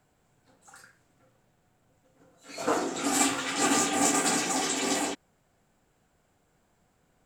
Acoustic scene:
restroom